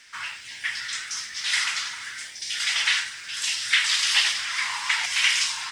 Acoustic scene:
restroom